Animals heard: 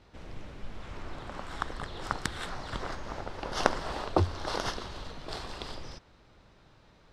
Black-throated Green Warbler, Winter Wren